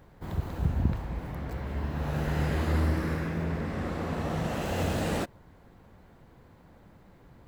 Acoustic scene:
street